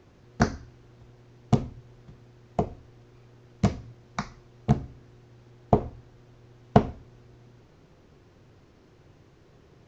hands hitting table
I was hitting my wood desk with the tips of my fingers at the beggining then tapping my fingernails and then I was hitting my palms and the ring on my hand also made a sound.
beat, finger-nails, rings, table